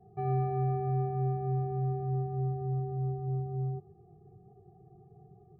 Sound sample of antique singing bowl from Nepal in my collection, played and recorded by myself. Processing done in Audacity; mic is Zoom H4N.
bowl, bronze, strike, percussion, tibetan-bowl, ding, clang, metal, drone, chime, metallic, hit, bell, meditation, harmonic, singing-bowl, gong, ting, brass, ring, tibetan